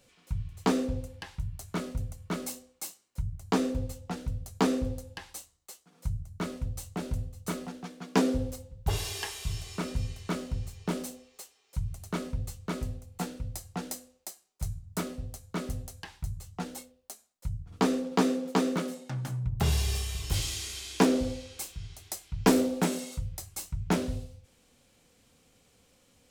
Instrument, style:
drum kit, neworleans